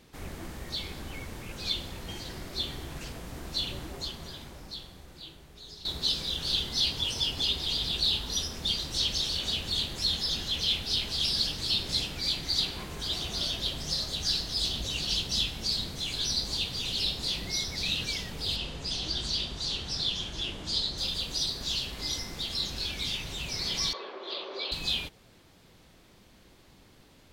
A few sparrows are having an argument on my balcony. A blackbird doesn't want to get involved. Urban noise like a car and a streetcar departing from it's staring point in the background. It's windy. Recorded with an Ediirol cs-15 mic plugged into an Edirol R09 around five in the afternoon the sixteenth of June 2007 in Amsterdam.